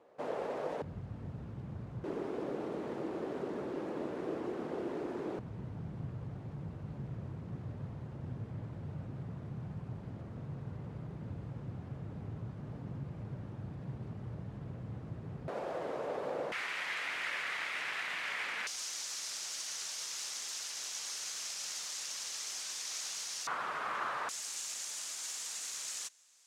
Stream Rapids 1
creek, current, lake, marsh, outdoor, rapids, river, stream, streaming, water